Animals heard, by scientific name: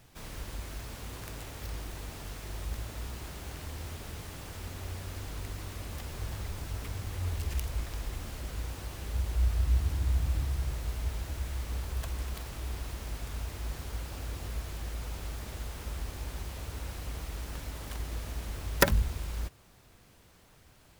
Euthystira brachyptera